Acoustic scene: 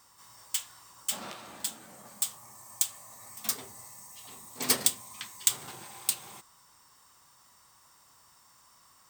kitchen